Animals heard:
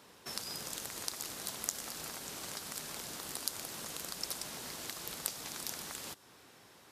Black-throated Green Warbler